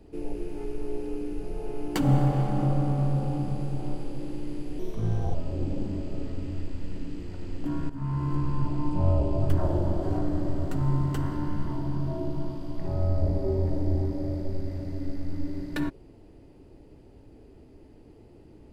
Piano Morte 1
Samples of a prepared piano recorded live to disk in Logic with electronic processing, subsequently edited in BIAS Peak.
detuned, digital-processing, electronic-processing, extended-piano, melodic-fragment, piano, prepared-piano, soundscape